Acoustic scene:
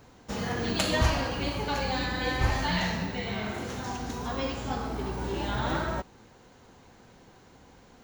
cafe